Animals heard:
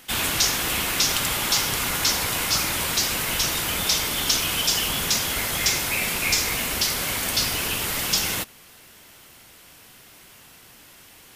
Northern Double-collared Sunbird